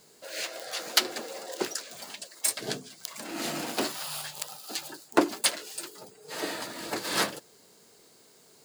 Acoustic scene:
elevator